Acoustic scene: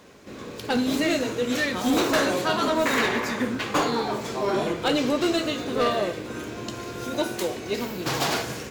restaurant